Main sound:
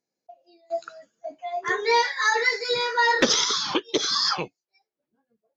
cough